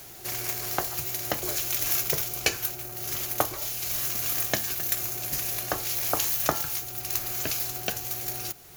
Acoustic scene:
kitchen